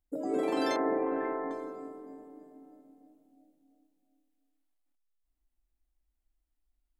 Flashback Sound
dream, flashback, glissando, harp, transition